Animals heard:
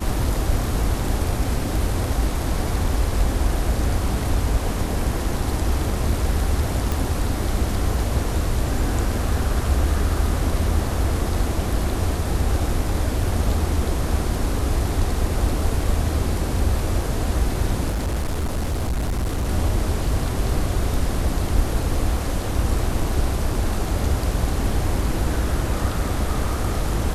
American Crow